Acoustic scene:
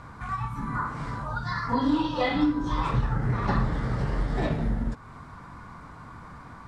elevator